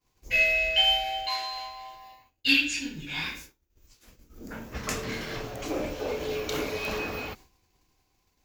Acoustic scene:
elevator